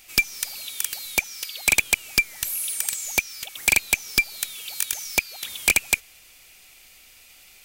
Aerobic Loop -15
A four bar four on the floor electronic drumloop at 120 BPM created with the Aerobic ensemble within Reaktor 5 from Native Instruments. A bit more experimental but very electro. Normalised and mastered using several plugins within Cubase SX.